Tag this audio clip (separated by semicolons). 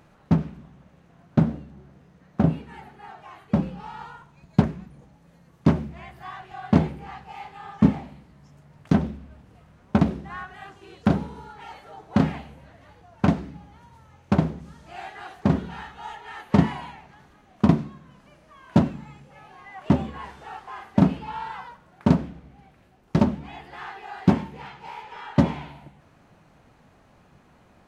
strike; women; street